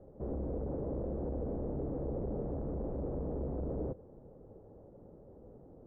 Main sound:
fan